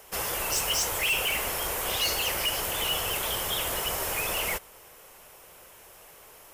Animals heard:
Common Bulbul, Tawny-flanked Prinia